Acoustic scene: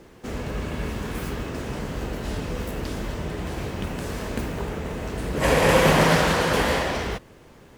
subway station